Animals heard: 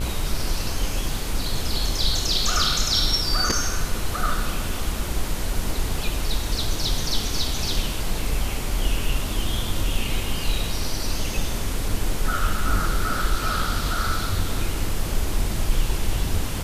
American Crow, Black-throated Blue Warbler, Black-throated Green Warbler, Ovenbird, Scarlet Tanager